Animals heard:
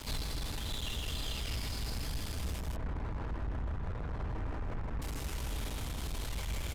Eastern Wood pewee, Pine Warbler, Veery